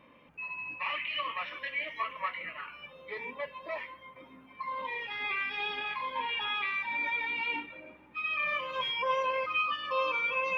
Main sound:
sigh